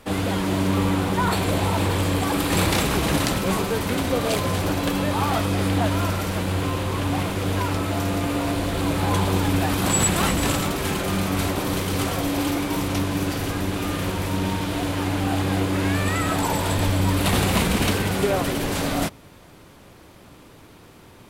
Field recording of a chairlift system in a ski resort in the french Alps. The recording was made under one of the towers. mechanical friction noise, cars passing, distant talking, occasional kids shouting, musical background at some point.Recorded with a zoom H2 in X/Y stereo mode.